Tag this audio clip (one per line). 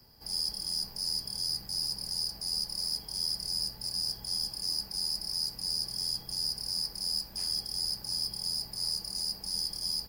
cricket
grillo